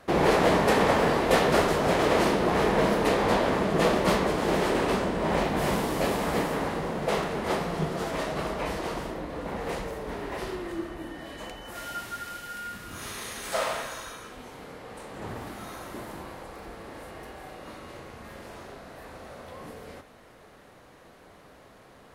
NYC ambient subway station and train approach
A short recording from a station of the NYC subway including a singer or busker. The train arrives and the doors open. Zoom H1
train, NYC, field-recording, busker, metro, transport